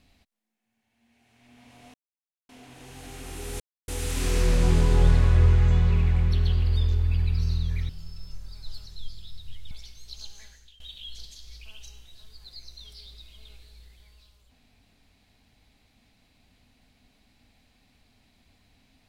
bil logo uden melodi
different car related sounds with som soft synth in the background
auto, car, drive, ignition, lindholm